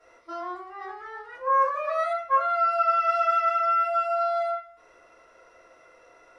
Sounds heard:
wind instrument and woodwind instrument, musical instrument, music